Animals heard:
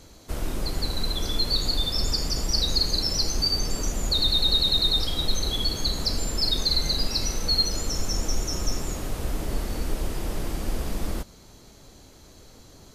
Black-throated Green Warbler, Hermit Thrush, Winter Wren, Yellow-rumped Warbler